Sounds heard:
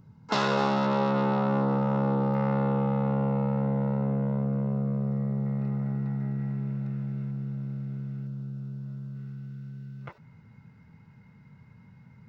guitar, plucked string instrument, musical instrument, music